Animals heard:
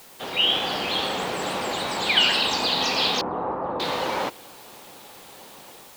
Black-and-white Warbler, Ovenbird, Red-eyed Vireo, Scarlet Tanager